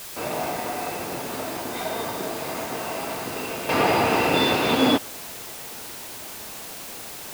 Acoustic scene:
subway station